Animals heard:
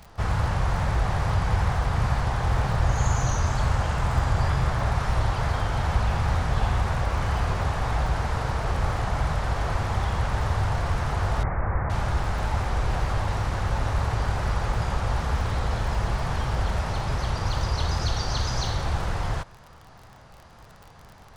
Blue-winged Warbler, Ovenbird